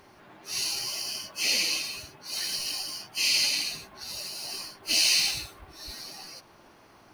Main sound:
sigh